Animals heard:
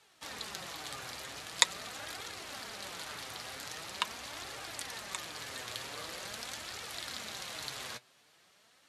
Canada Goose